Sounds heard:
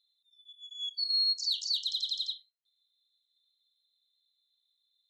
bird vocalization and bird call and bird song, bird, wild animals, animal